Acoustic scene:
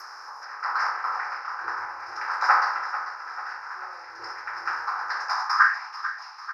restroom